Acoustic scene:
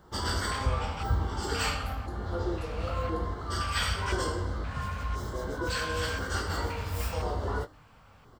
restaurant